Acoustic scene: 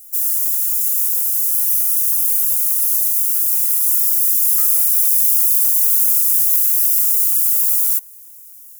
restroom